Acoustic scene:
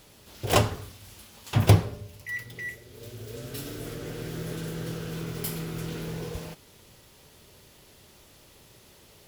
kitchen